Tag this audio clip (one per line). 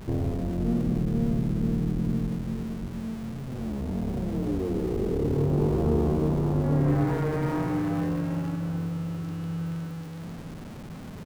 ambient
nausea
drone
sfx
sci-fi
sound-effect
sweeps
wet
disorienting